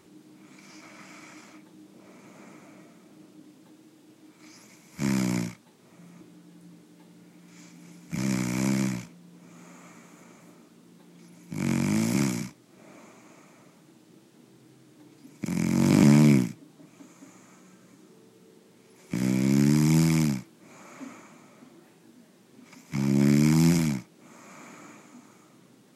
A short recording of someone snoring.